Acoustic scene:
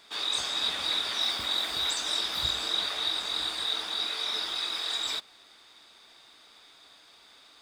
park